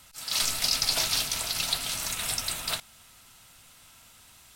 jx-fryingfish
Sound of frying a fish in a pan of oil. Taken with a mobile phone.